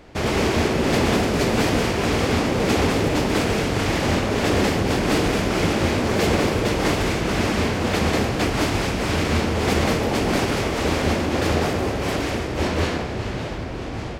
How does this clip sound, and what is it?
traffic light Brooklyn bridge subway train passby NYC, USA
bridge, Brooklyn, light, NYC, passby, subway, traffic, train, USA